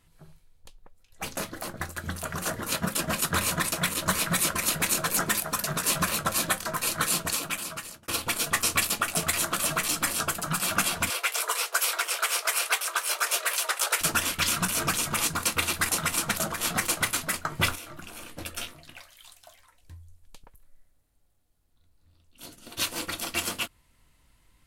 the sound of plunger in a sink with water